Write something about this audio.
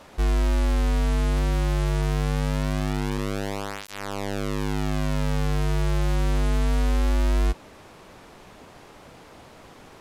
Created in LabChirp using a sqarewave in a frequency of 50Hz and a flanger in 10